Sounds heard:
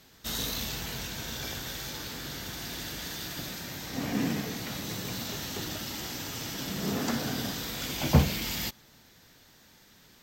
cutlery dishes, running water, wardrobe drawer open close